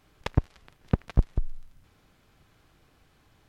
The stylus hitting the surface of a record, and then fitting into the groove.
analog, needle-drop, noise, record